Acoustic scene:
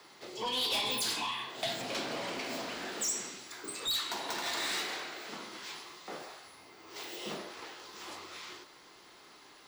elevator